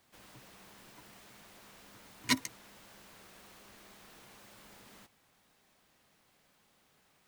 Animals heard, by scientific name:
Incertana incerta